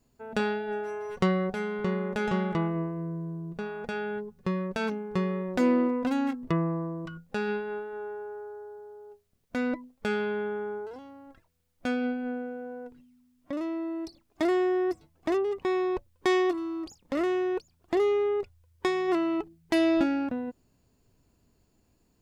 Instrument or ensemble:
acoustic guitar